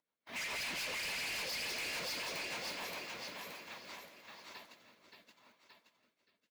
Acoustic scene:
park